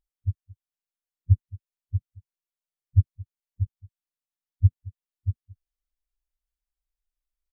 Heartbeat Loop
Static (i.e. no HRV patterns) heartbeat-like sound generated with BeeOne.
golden-ratio, loop, heartbeat